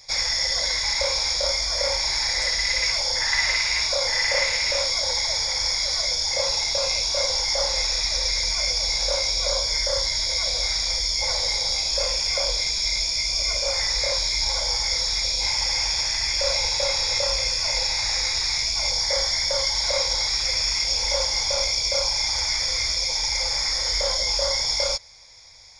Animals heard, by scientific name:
Boana albopunctata, Boana lundii, Physalaemus cuvieri